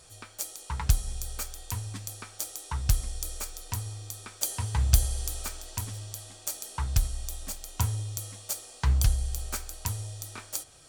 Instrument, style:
drum kit, latin